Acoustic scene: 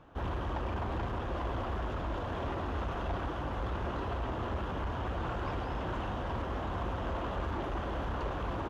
park